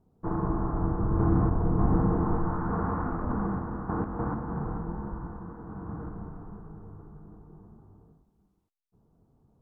Fx_Soundscapes from manipulating samples(recording with my Zoom H2)